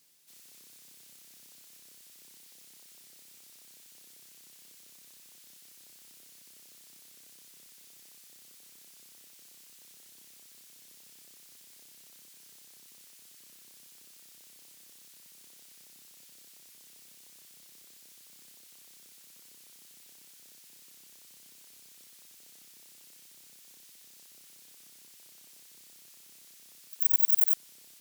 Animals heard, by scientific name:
Antaxius chopardi